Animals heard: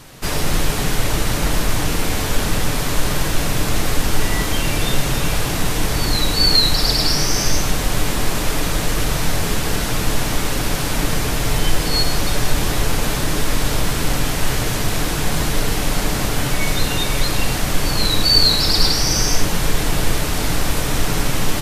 Black-throated Blue Warbler, Hermit Thrush